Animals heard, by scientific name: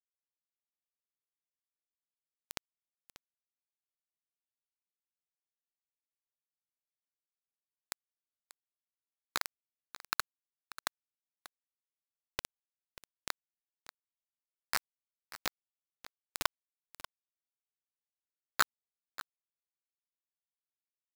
Boana bischoffi, Leptodactylus latrans, Sphaenorhynchus surdus